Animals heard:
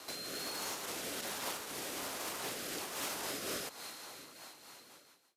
Black-throated Green Warbler